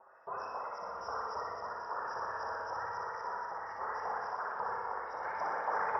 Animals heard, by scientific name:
Eumodicogryllus bordigalensis